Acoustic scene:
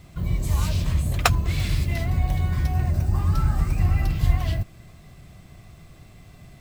car